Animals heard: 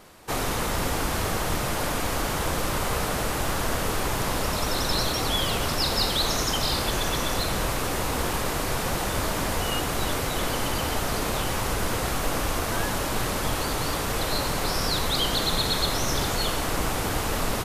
Fox Sparrow, MacGillivray's Warbler